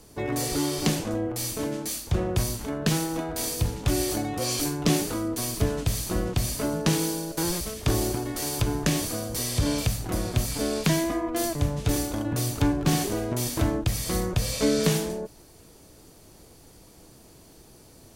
Take Your Time loop
recorded with loop pedal
original, guitar, acoustic, loop, bounce